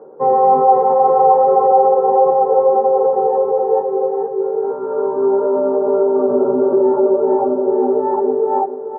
Eerie and/or Creepy Music
An eerie sounding piece of music.
scary, creepy, scoring, weird, sinister, spooky, soundtrack, horror